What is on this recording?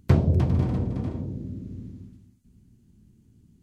Dropping Drumstick On Skin
drop, drum, percussion, stick